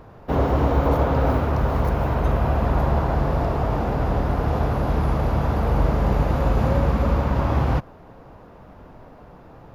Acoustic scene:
street